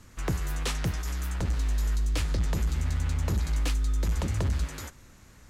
Hip-Hop Sample 3
A cool sounding sample of a hip-hop sound/song. This sound would probably work best in hip-hop songs.
This sound was created with Groovepad.
rhythm, funk, percussion, music, drum-kit, rap, loops, trip-hop, beatbox, hip-hop, loop, dance